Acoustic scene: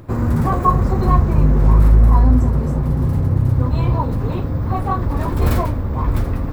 bus